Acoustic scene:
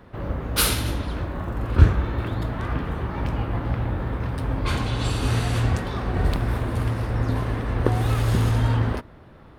residential area